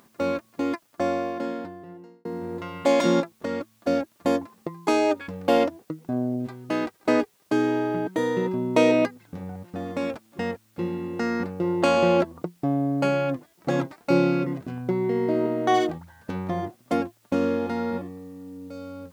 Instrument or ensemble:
acoustic guitar